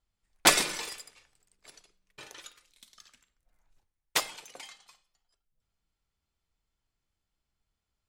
FX SaSc Glass Tiles Shatter Crash
Glass Tiles Shatter Crash
Crash, Glass, Shatter, Tiles